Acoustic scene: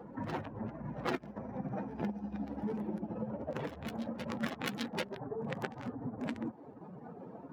residential area